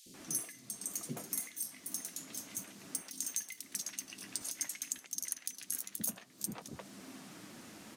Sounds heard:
keychain, wardrobe drawer open close